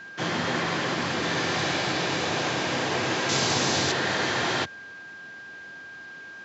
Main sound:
fan